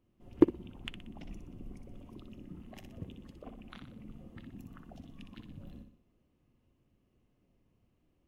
20100501 183714 LakeAkan Bokke
Field recording of mud volcano called "Bokke" at Lake Akan, Kushiro, Hokkaido, Japan. Recorded by Sony PCM-D1.